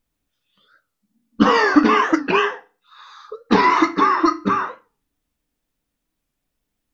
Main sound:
cough